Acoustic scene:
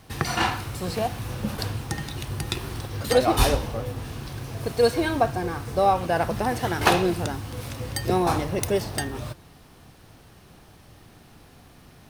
restaurant